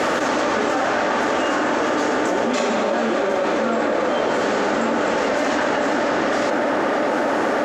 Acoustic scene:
subway station